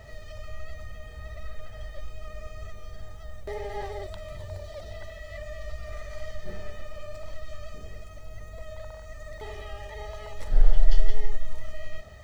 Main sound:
mosquito